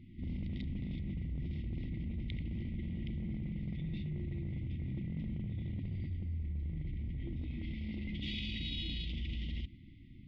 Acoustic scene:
bus